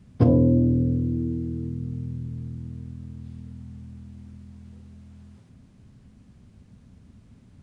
flo x regis cb E1
E1 on my friend Regis Nesti's contrabass, recorded with an iphone.
contrabass, contrebasse, doublebass, iphone-recording, upright-bass